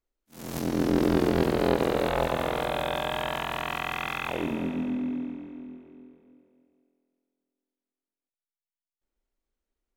space engine
effect, fx, synth